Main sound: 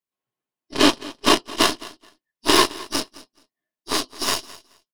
sniff